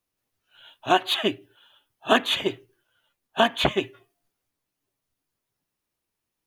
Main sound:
sneeze